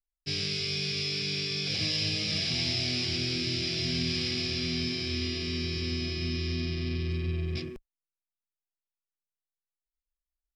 2 guitar hold loop1
190, bpm, groove, guitar, hardcore, heavy, loops, metal, rock, rythem, rythum, thrash